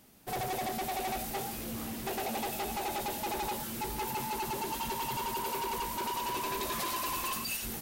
I made a great impersonation of the grudge when she is angry using adiomass and my own VOICE! I thought it was a good idea since i had figured out how to make that sound a LONG time ago (like 2 months or something) the scream you may hear at the end was me breathing out but because i added 250% more gain over and over again i ended up sounding like i met the "grudge". Good for horror movies and possibly a Grudge 2 (although i already saw the old grudge 2 this would be a remake.)
spEeEeEeEen